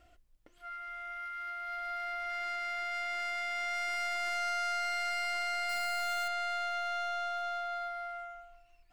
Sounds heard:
wind instrument and woodwind instrument, musical instrument, music